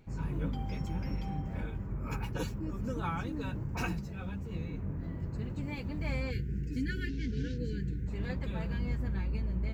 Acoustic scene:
car